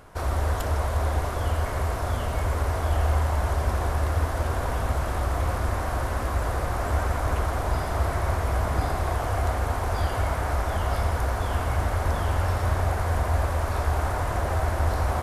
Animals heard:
Northern Cardinal